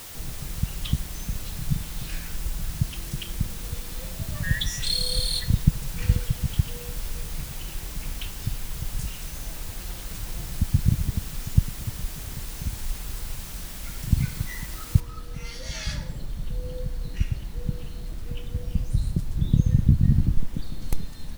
birds outside my house